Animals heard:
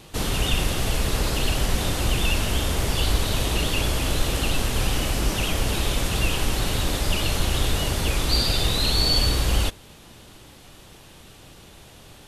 Eastern Wood-Pewee, Red-eyed Vireo